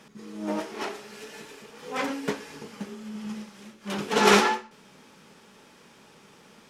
chaise glisse6
dragging a wood chair on a tiled kitchen floor
furniture, floor, wood, tiled, chair, squeaky, dragging